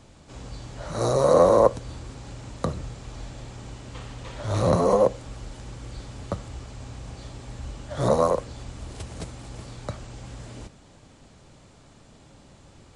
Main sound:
snoring